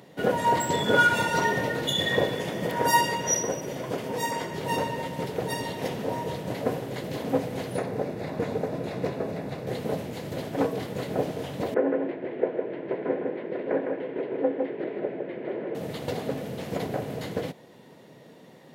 A close up recording of the escalator at Nation RER station in Paris. Very squeaky at the beginning, turning into a nice rumble.